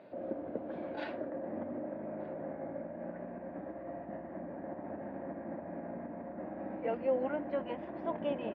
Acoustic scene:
car